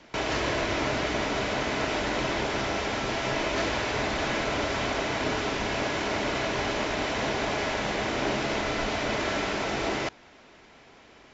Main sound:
fan